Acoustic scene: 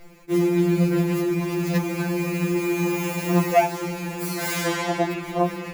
subway station